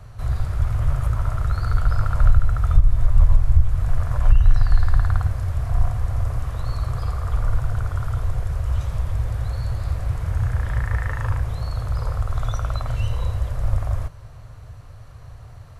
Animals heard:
Common Grackle, Eastern Phoebe